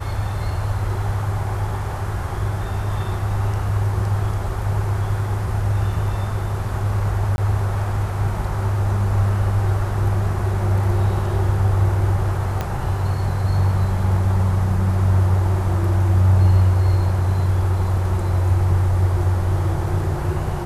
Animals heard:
Blue Jay